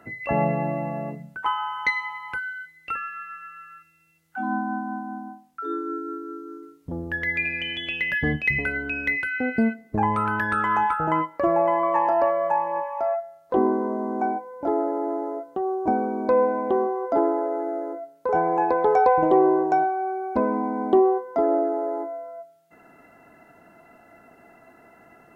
Background or interlude.
ambience, atmospheric, background, Bright, Child-like, high, Melodic, Movie, pattern, Playful, Repeating, Sweet